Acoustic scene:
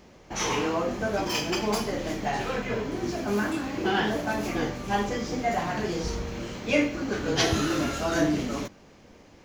crowded indoor